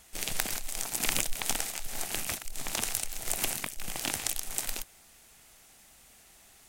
Tea Bag. Recorded with Behringer C4 and Focusrite Scarlett 2i2.
tea, wrap, sound, crackle